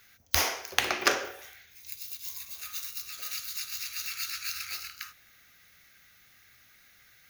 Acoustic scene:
restroom